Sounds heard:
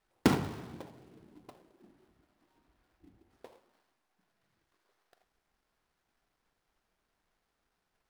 fireworks, explosion